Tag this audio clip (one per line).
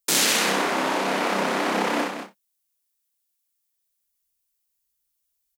bass
gritty
serum